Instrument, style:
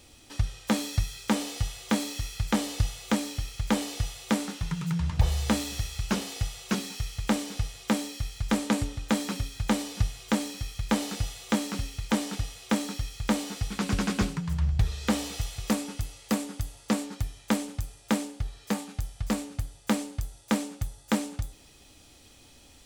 drum kit, rock